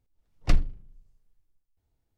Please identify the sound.
Shutting car door
Closing a Car door
door, closing, car, vehicle